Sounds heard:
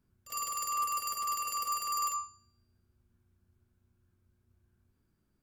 telephone, alarm